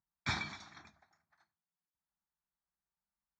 Breaking Glass Mix
All of the other breaking glass recordings mixed together to create a larger crash sound. Original sounds were recorded using Voice Recorder Pro on a Samsung Galaxy S8 smartphone and edited in Adobe Audition, this mix was created with Audacity.